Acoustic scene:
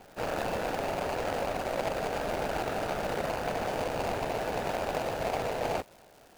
subway station